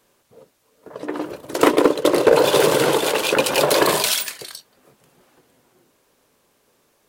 A large collection of toy cars being slowly dumped onto the floor. This sound could be used as is or edited to appear as if on a larger scale.